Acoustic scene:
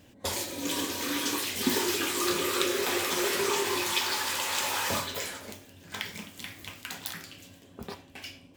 restroom